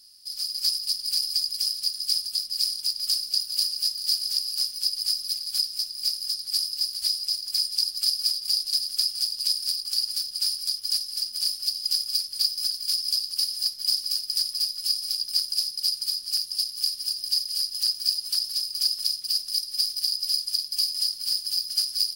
Stereo (large diaphragm condenser (SCM900) and dynamic (SM58) with slight phase adjustment. 122 bpm with tempo embedded with file from Presonus Studio One.